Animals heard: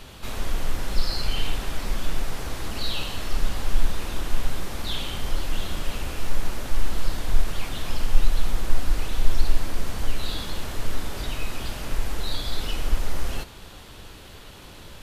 Blue-headed Vireo, Red-eyed Vireo